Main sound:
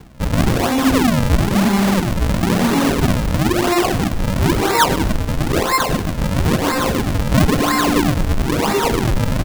guitar